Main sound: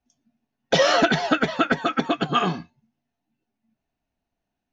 cough